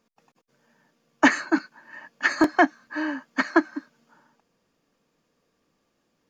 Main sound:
laughter